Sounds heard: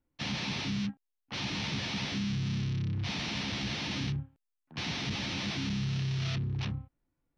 guitar, plucked string instrument, musical instrument, music